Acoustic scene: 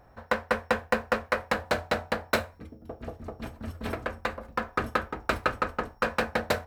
kitchen